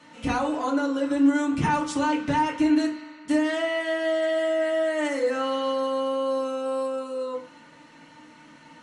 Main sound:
speech